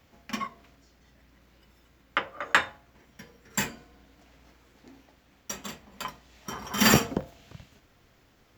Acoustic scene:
kitchen